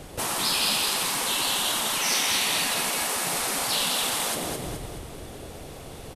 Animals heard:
Red-eyed Vireo, Veery